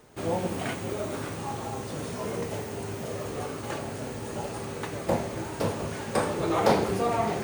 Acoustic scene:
cafe